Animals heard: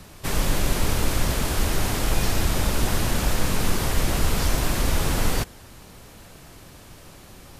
Hermit Thrush